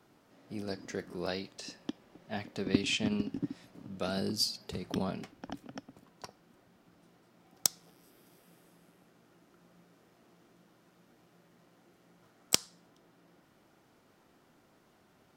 Electric light activation buzz y switch
Turning on a light bulb via switch. Rode NTG-2, Tascam-DR-60D
electrical-buzz, light-swith, on-off